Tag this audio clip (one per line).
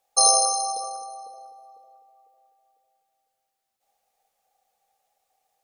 fresh
cute
game
sound
finish
pong
pop
ping
se
sign
click
decide